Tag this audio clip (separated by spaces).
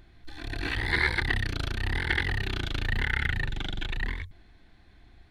daxophone friction idiophone instrument wood